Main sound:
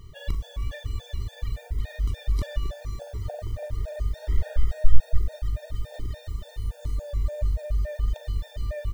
mosquito